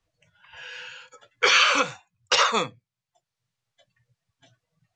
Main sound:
cough